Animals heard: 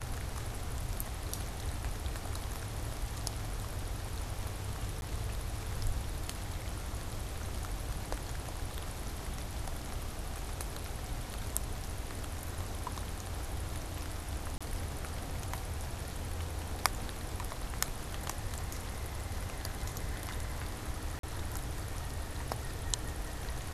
Pileated Woodpecker